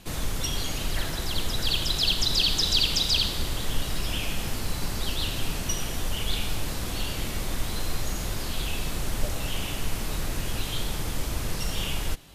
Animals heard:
Eastern Wood pewee, Ovenbird, Red-eyed Vireo, Rose-breasted Grosbeak